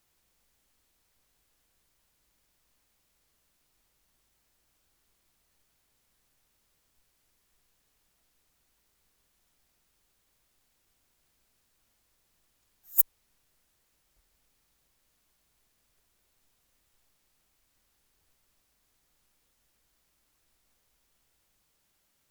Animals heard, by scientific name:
Poecilimon affinis